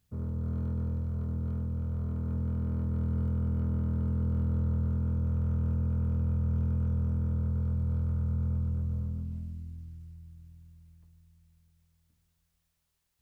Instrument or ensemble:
contrabass